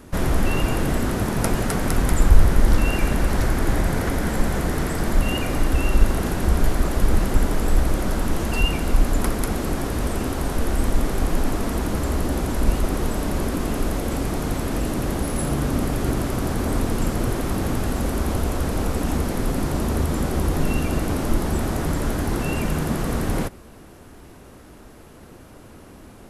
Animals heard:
Tufted Titmouse